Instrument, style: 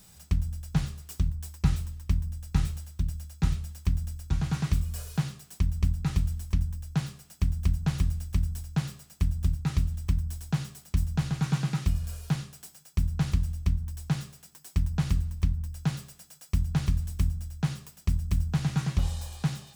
drum kit, rock